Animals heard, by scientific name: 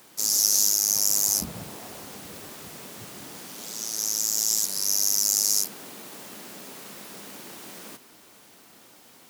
Stenobothrus nigromaculatus